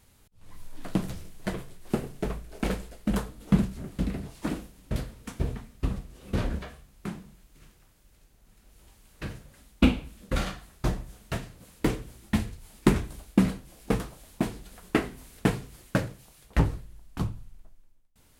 Sound of a person who’s walking down and up wooden stairs. Sound recorded with a ZOOM H4N Pro.
Son d’une personne descendant et montant un escalier en bois. Son enregistré avec un ZOOM H4N Pro.
floor, upstairs